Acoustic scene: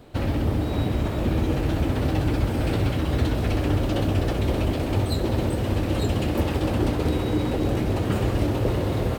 subway station